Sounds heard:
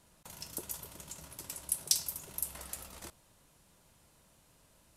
bathtub (filling or washing), domestic sounds and home sounds